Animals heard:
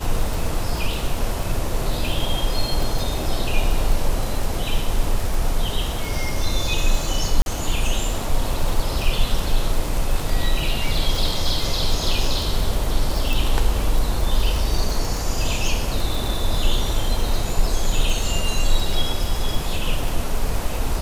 Blackburnian Warbler, Hermit Thrush, Northern Parula, Ovenbird, Red-eyed Vireo, Winter Wren